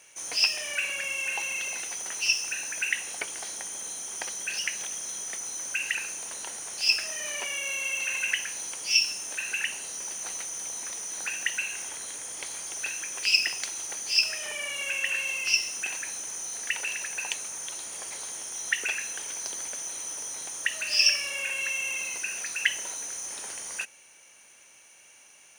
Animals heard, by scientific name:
Dendropsophus minutus, Leptodactylus podicipinus, Physalaemus albonotatus